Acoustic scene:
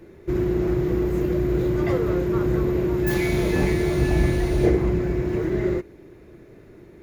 subway